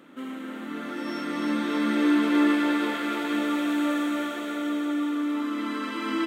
PADS & CINEMATIC PERCUSSIONS
Tools of Choice: Omnisphere & Damage. 100BPM
pad, soundscape